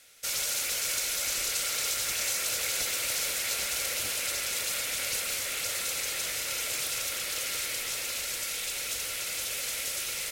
Water evaporating once dropped onto a hot pan - take 6.